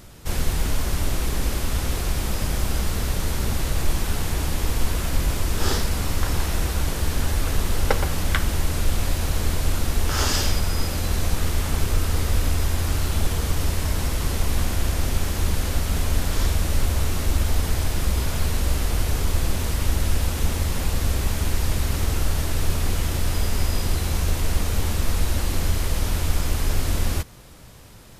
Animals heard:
Black-throated Green Warbler